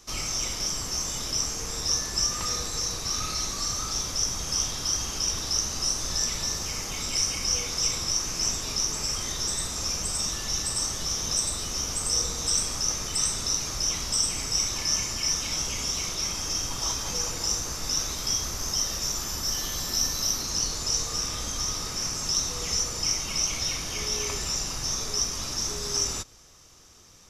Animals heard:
Black-throated Antbird, Bluish-fronted Jacamar, Cinereous Tinamou, Scaled Pigeon, Undulated Tinamou, White-winged Becard, unidentified bird